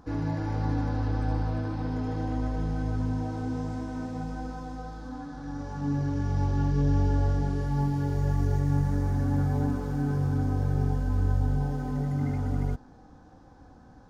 relaxation music #31
Relaxation Music for multiple purposes created by using a synthesizer and recorded with Magix studio.